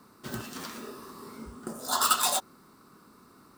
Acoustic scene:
restroom